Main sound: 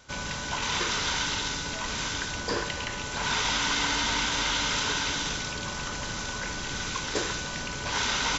pump